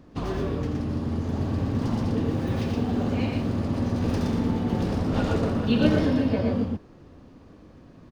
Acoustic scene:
bus